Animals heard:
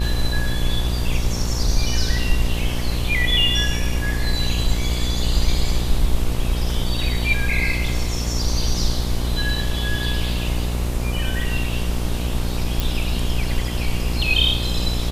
Black-and-white Warbler, Black-capped Chickadee, Blue Jay, Chestnut-sided Warbler, Pine Warbler, Red-eyed Vireo, Wood Thrush